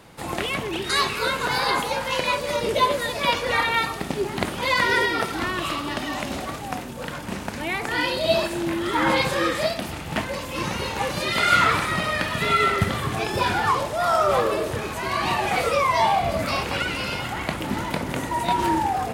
Récréation en école primaire (children playing at school)
Enfants jouant pendant la récréation, école primaire d'Andernos-les-Bains, Sud-Ouest de la France.
Children playing during the morning break, elementary school of Andernos-les-Bains, South-West of France.
children, shouting, school, playing, school-yard